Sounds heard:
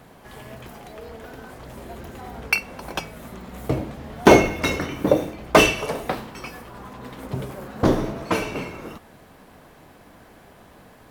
glass